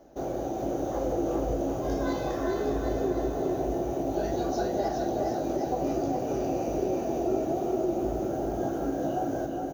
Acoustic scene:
park